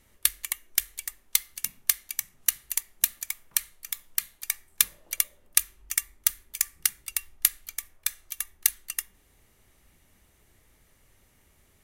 mySound Sint-Laurens Belgium Nietmachine
Sounds from objects that are beloved to the participant pupils at the Sint-Laurens school, Sint-Kruis-Winkel, Belgium. The source of the sounds has to be guessed.
Belgium, mySound, Nietmachine, Sint-Kruis-Winkel